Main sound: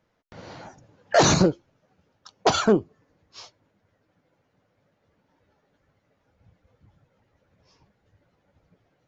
cough